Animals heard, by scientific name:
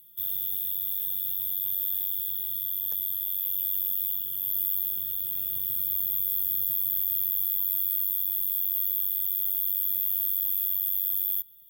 Oecanthus dulcisonans